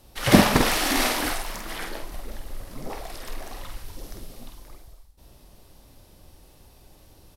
Splash, Jumping, H
Raw audio of someone jumping into a swimming pool. Browse the pack for more variations.
An example of how you might credit is by putting this in the description/credits:
The sound was recorded using a "H1 Zoom recorder" on 14th August 2016.